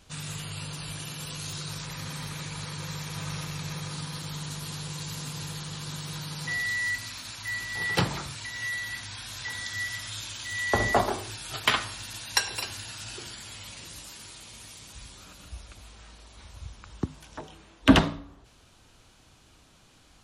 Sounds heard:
running water